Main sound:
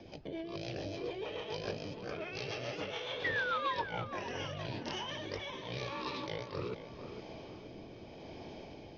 pig oink